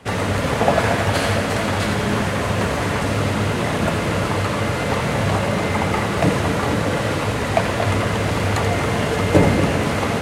rain on wroclawska street 170718
17.07.2018: havy rain. Wroclawska street in the center of Poznan (Poland). No processing. Recorder zoom h4n.